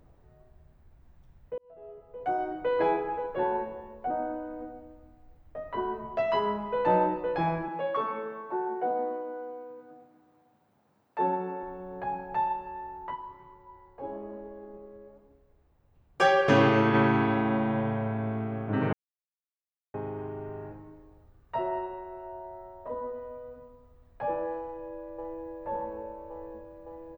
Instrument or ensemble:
solo piano